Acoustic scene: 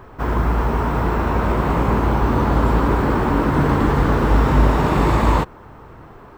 street